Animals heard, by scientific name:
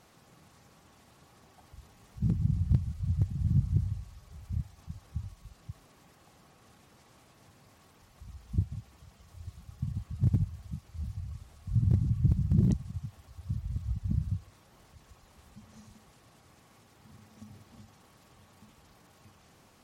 Tettigettalna josei